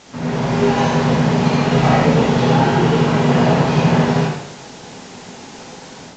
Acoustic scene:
restaurant